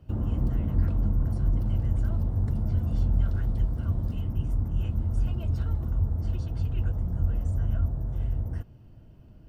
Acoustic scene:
car